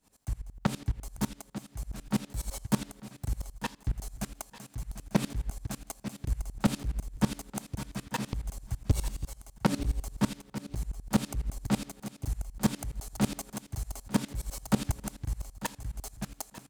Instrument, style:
drum kit, funk